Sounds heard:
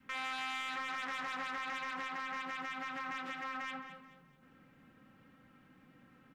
trumpet, brass instrument, musical instrument, music